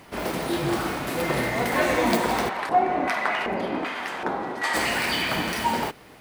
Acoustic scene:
subway station